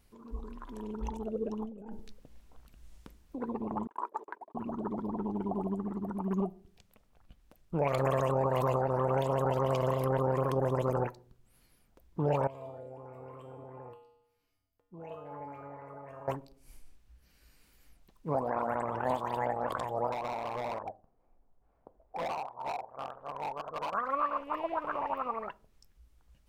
Several gargles I did before recording a voiceover. As usual, I uploaded them in case is useful for anyone.